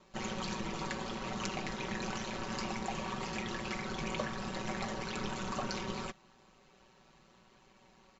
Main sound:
pump